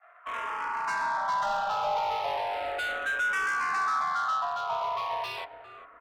another piano snippet like a day dream
piano, melody